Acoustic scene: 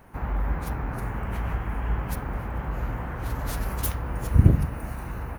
residential area